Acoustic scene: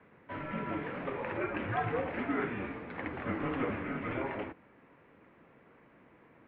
crowded indoor